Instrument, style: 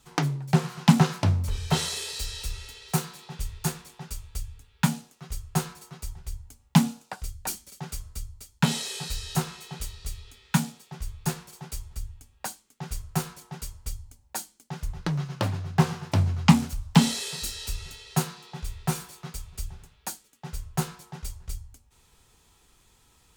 drum kit, middleeastern